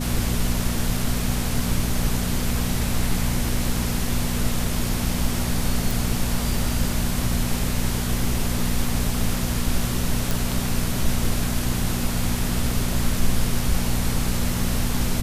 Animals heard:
Black-throated Green Warbler